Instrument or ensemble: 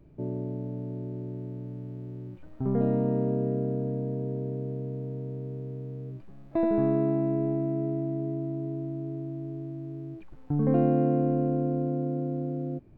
electric guitar